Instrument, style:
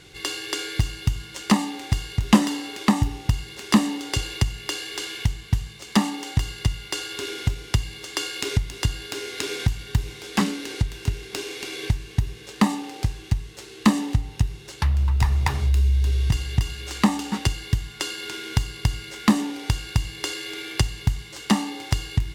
drum kit, latin